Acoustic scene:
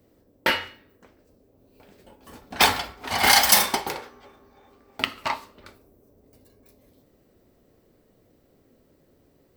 kitchen